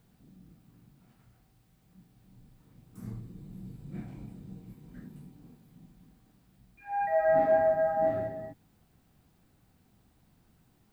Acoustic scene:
elevator